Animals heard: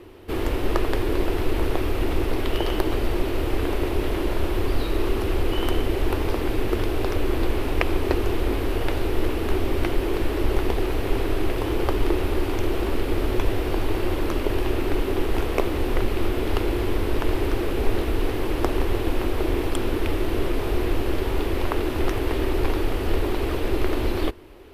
Black-throated Green Warbler, Blue-headed Vireo, Unknown